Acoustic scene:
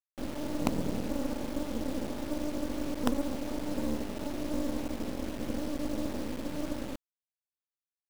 subway station